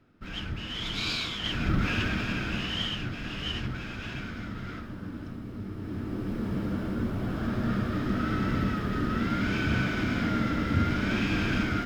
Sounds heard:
wind